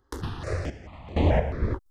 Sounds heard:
boom, explosion